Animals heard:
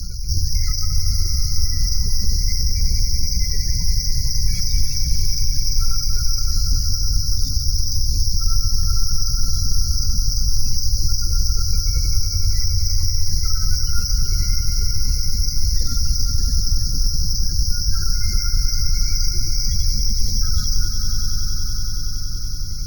Black-capped Becard, Buff-throated Woodcreeper, Dusky-capped Greenlet, Gray Antbird, Hauxwell's Thrush, Purple-throated Fruitcrow, White-throated Toucan, unidentified bird